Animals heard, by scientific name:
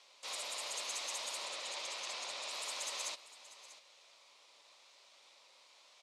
Tettigonia viridissima